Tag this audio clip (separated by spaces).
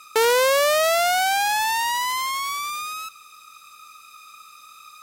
greencouch wow language man murmur sfx scream weird cartoony sound-design funny talk vocal shock